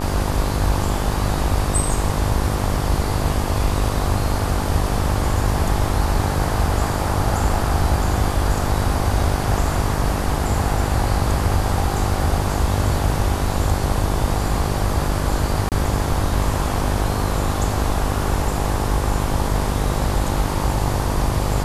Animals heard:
Black-capped Chickadee